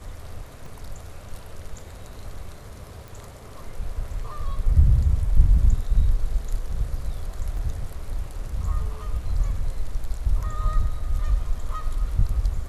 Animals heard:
Canada Goose, Northern Cardinal, Red-winged Blackbird